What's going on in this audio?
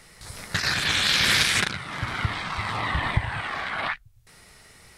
recording of shaving foam3. A sound that can let multiple associations arise when listening.